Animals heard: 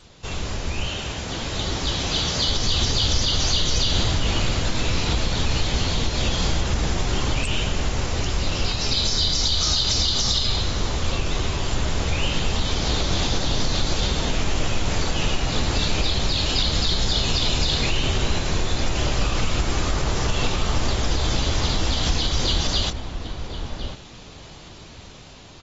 American Robin, Great Crested Flycatcher, Ovenbird, Red-eyed Vireo